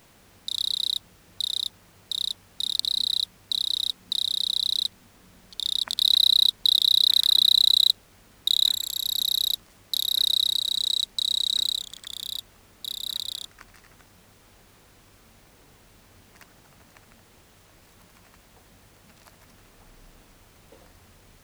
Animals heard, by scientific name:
Nemobius sylvestris